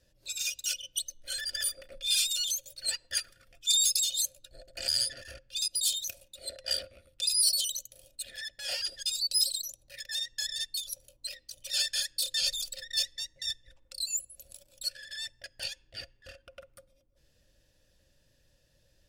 glass creaking
glass scratching against glass for a long eerie noise